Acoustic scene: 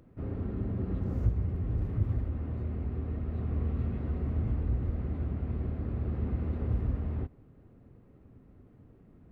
car